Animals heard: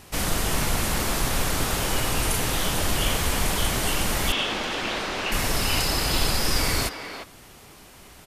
Black-headed Grosbeak, Orange-crowned Warbler